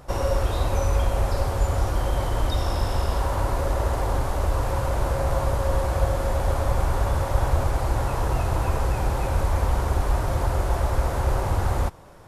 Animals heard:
Red-winged Blackbird, Song Sparrow